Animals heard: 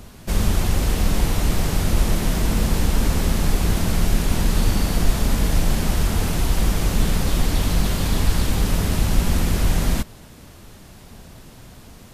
Black-throated Green Warbler, Ovenbird